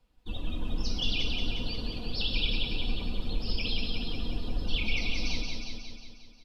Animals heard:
Eastern Wood pewee, Ovenbird, Red-eyed Vireo